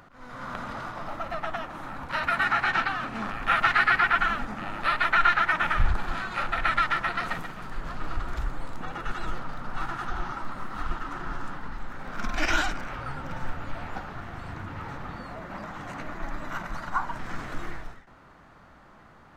Pinguin Colony at Gourdin Island in the Antarctica Peninsula
Recording of a penguin Colony at Gourdin Island in the Antarctica Peninsula, using a Shotgun Microphone (Schoeps)